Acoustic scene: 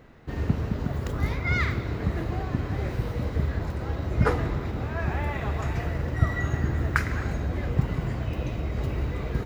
park